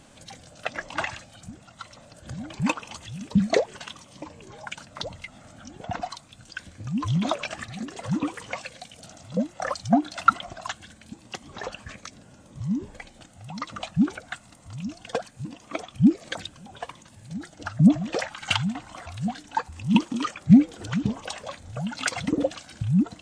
ELEMENTS WATER 02 Phasin-bubbles
Sound created for the Earth+Wind+Fire+Water contest
recordings of some water bubbles running smoothly
varying pitch and time, equalisation, panning and presence to each one
a bandpass filter was used fo the entire group
Then gently phased for add that liquid deepness feeling.
Small amount of delay and a touch of reverb.
Planned as a score sequence, is an ttempt to recreate
an immersion in a liquid world (like the Earth ; )
bubbles, underwater, liquid, fx, water, immersion